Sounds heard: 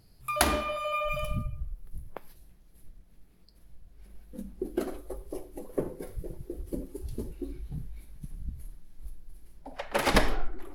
bell ringing, door open close, footsteps